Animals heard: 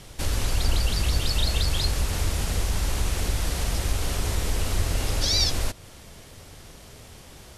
Hawaii Amakihi